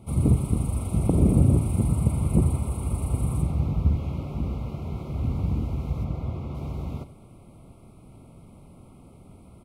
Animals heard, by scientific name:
Okanagana canadensis